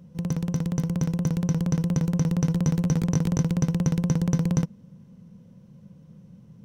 Speeding of tempo and speed with repeating 15 times with reduction before and after.